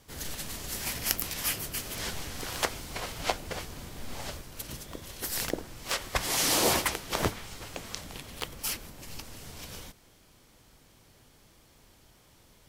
carpet 11d sneakers onoff
Getting sneakers on/off. Recorded with a ZOOM H2 in a basement of a house, normalized with Audacity.
footstep, footsteps, steps